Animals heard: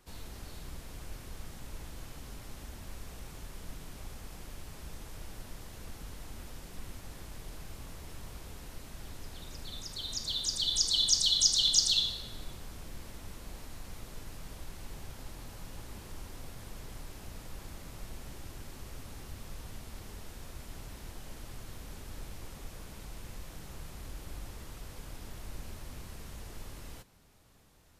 Ovenbird